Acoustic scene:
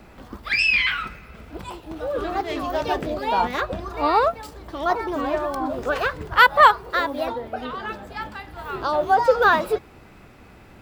park